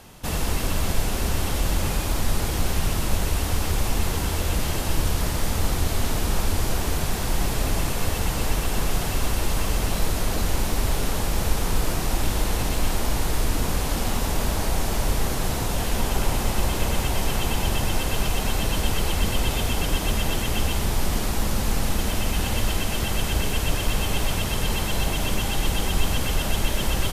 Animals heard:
Red-breasted Nuthatch